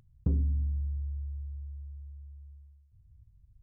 African Drum4
Single shot on african hand drum.
percussion, drum